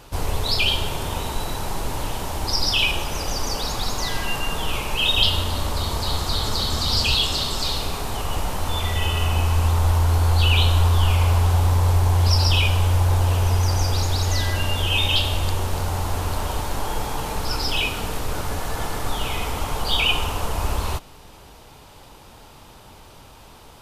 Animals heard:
Chestnut-sided Warbler, Eastern Wood pewee, Red-eyed Vireo, Veery, Wood Thrush